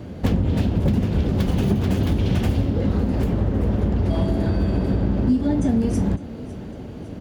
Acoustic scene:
bus